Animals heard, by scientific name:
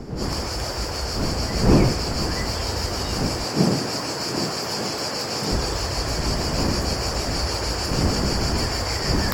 Cicada orni